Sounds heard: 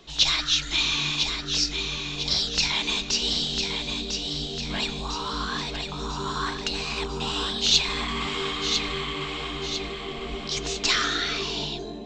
whispering, human voice